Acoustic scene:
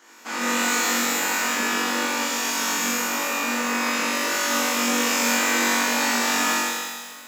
street